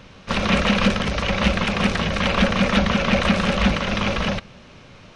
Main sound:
sewing machine